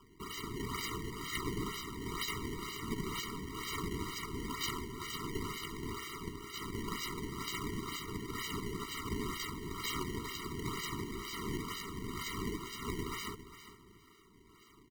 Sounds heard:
running water